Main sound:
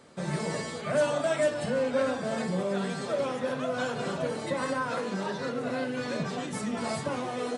singing